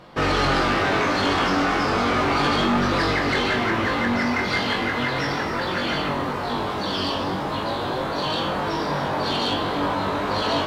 Town Sounds Birds Car 2
A bit more of my boring town. Recorded in the morning 9AM. Recorded with Edirol R-1 & Sennheiser ME66.
birds, car, passing, bird, cars, morning, town, singing, village, nature